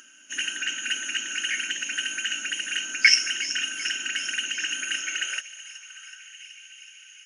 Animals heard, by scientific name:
Dendropsophus minutus, Leptodactylus podicipinus